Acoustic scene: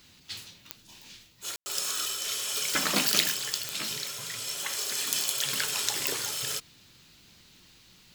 restroom